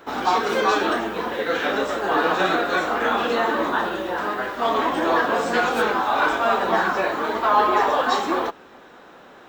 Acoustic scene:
crowded indoor